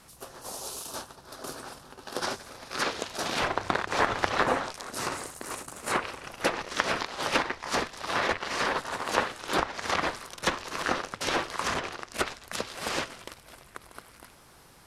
sfx turnschuhe auf kieselsteinen 03
Walking on pebbles with sport shoes
pebbles, walking